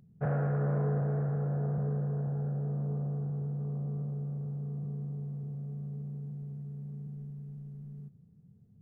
Asian Gong
Recorded this in my school band room
China, Korea, Instrument, India, Drums, drum, Thailand, Asia, Japan